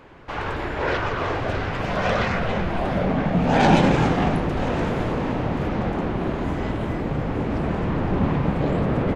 Recording of some aeroplanes flying over a park in an exhibition flight. Location: Diagonal-Mar park; Barcelona (sep-30-2007)
aeroplane, exhibition, field-recording, flight